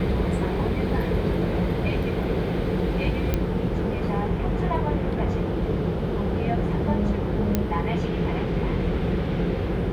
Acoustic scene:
subway